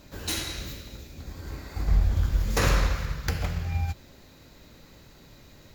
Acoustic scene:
elevator